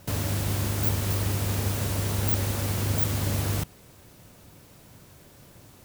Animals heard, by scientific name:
Poecilimon veluchianus